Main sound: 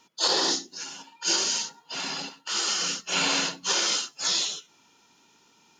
sniff